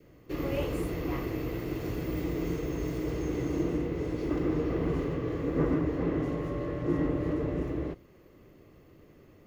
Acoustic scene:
subway